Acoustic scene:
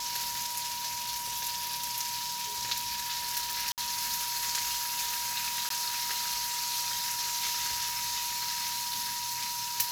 kitchen